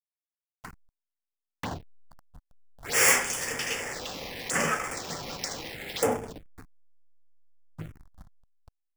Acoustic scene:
restroom